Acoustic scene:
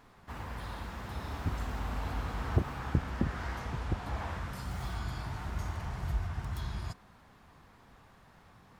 car